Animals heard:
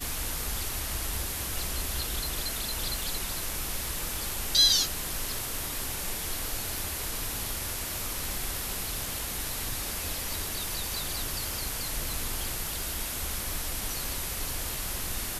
Hawaii Amakihi